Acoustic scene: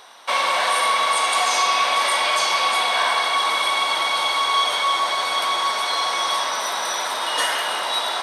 subway